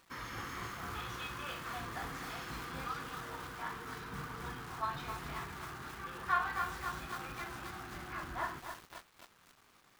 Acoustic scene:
subway